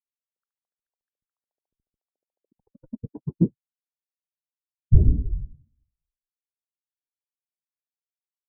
Sub 37 Run and Explode
By far, the best homegrown weird sound I can say I'm proud of. Like an Atari blowing up.
Abstract, Experimental, Loop, Percussion